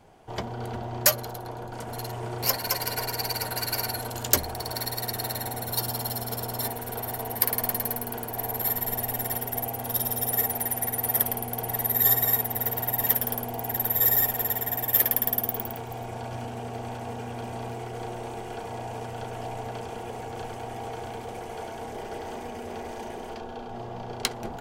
A key cutting machine, its pretty abrasive
Recorded with a me66 to sounddevices 722
abrasive, industrial